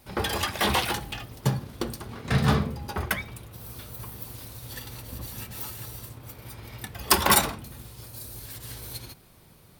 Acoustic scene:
kitchen